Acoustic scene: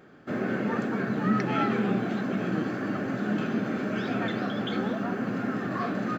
residential area